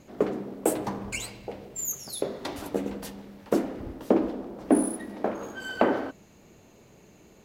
Girl walking using high-heeled shoes.